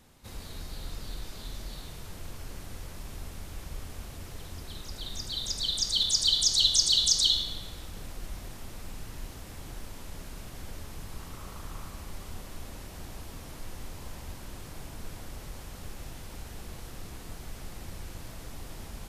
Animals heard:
Hairy Woodpecker, Ovenbird